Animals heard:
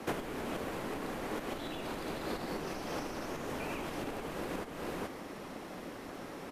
Black-throated Blue Warbler, Red-eyed Vireo